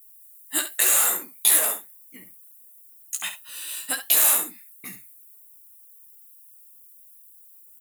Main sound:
throat clearing